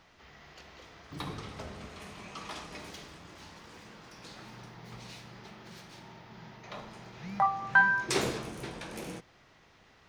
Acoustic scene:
elevator